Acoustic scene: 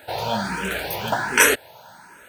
restaurant